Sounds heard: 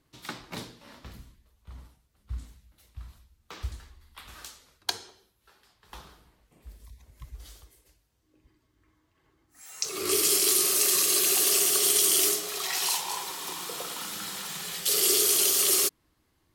footsteps, light switch, running water